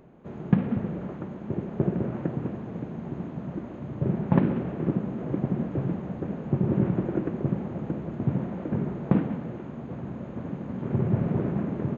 This is a stereo recording of distant fireworks on the 4th of July in Los Angeles. Some partiers' voices, and the occasional helicopter mar the otherwise nice recording.
Recorded with: Audio Technica BP 4025, Sound Devices 702t